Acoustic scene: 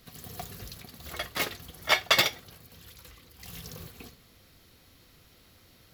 kitchen